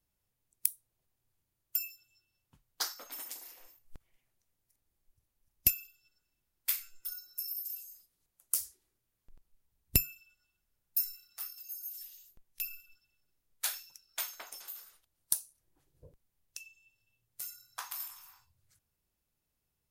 Tire gauge pin ringing and clicks
Me playing around with a belt clip on a tire gauge my dad gave me. The sounds are of me taking it off and putting it back on. Recorded autolevel via TASCAM DR-07 MkII XY pattern.
Potential uses
- Grenade pins
- Firing pins on firearms (the clicking sound)
- M1 Garand clips if you're desperate in a WWII flick for school
- Possibly reverb trails for gunfire
firearm, firing, floor, grenade, gun, military, pin, pistol, rifle, tascam, throw, weapon, wood